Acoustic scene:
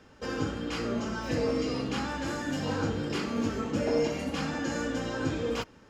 cafe